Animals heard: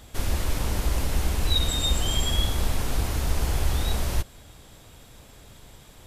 Black-capped Chickadee, Yellow-bellied Flycatcher